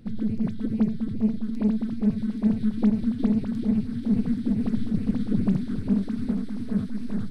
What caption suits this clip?
Space Ship Sound Design